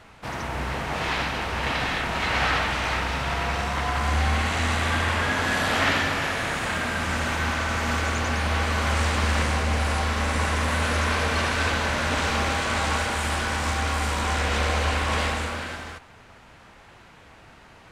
Ottawa winter soundscape
Field-recording for Kadenze course Introduction to Sound and Acoustic Sketching. Trimmed, normalized and faded in and out. Also slightly low-shelf filtered to remove excessive wind noise. Recording made in city park in Ottawa, Feb. 17, 2017. Sounds include bird calls and snow-removal equipment.
ambience, field-recording, kadenze, soundscape, urban, winter